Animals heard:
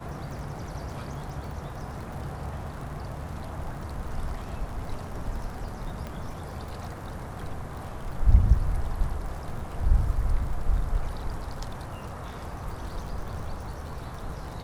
American Goldfinch